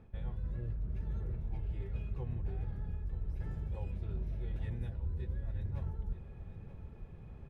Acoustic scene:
car